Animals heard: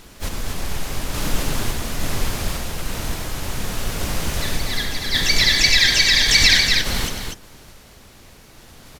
Ovenbird